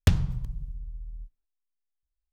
Kick Of God Wet 027
set, pack, kit, realistic, kick, drum, drumset, god